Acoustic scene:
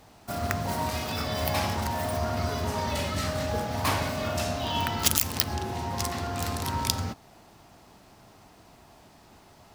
cafe